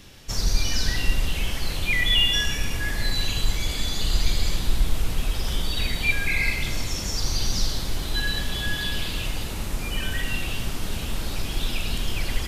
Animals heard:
Black-and-white Warbler, Black-capped Chickadee, Blue Jay, Chestnut-sided Warbler, Pine Warbler, Red-eyed Vireo, Wood Thrush